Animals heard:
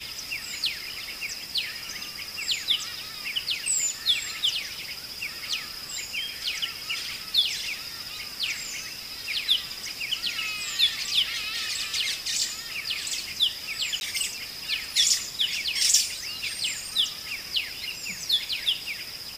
Hadada Ibis, Southern Black-Flycatcher, White-browed Sparrow-Weaver